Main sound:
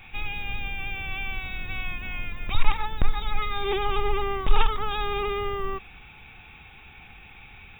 mosquito